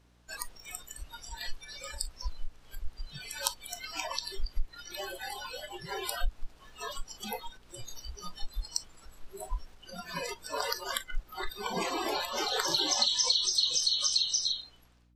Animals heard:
Ovenbird